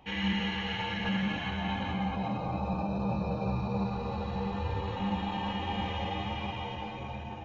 Alien Sound 1
I created these using just my voice recorded with my laptop mic and wavpad sound editor. I needed some alien type sounds for a recent project so I created these. Enjoy!
Alien-Beam-Transport, Alien-Hyperdimensional-Drive, Alien-Power-Surge